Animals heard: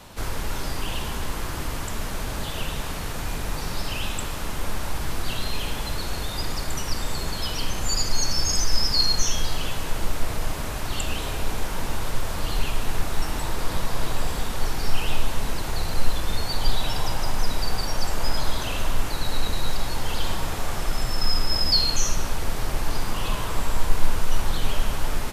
Black-throated Green Warbler, Brown Creeper, Red-eyed Vireo, Rose-breasted Grosbeak, Winter Wren